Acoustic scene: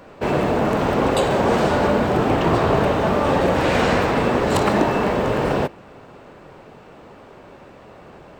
crowded indoor